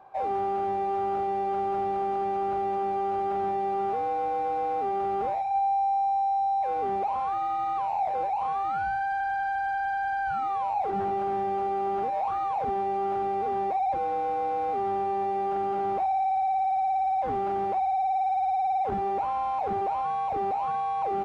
Feedback loop made by running aux send out to input and adjusting EQ, pan, trim and gain knobs. Added in another stereo input from zoom bass processor.